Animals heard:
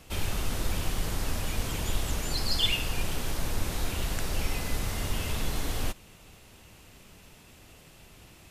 Blackburnian Warbler, Hermit Thrush, Red-eyed Vireo